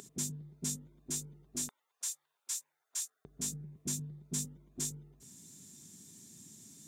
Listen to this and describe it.
Troy's 808 tape kick and hi hat
808 tape saturated kick and clean hi hat. 808 tape samples mixed by Troy on Virtual DJ 8.